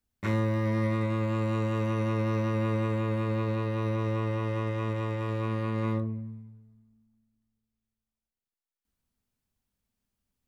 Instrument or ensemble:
cello